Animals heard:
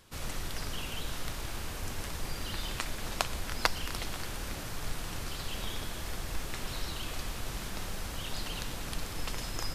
Black-throated Green Warbler, Red-eyed Vireo